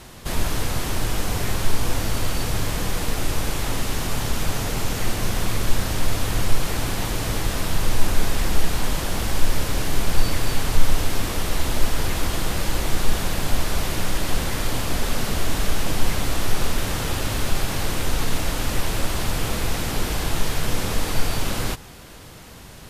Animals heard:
Black-throated Green Warbler